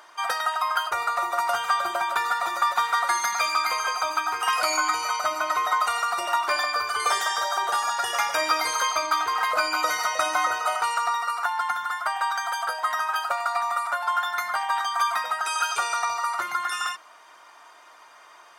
fast ukulele
A ukulele warped into a fast tune.Hope you like it!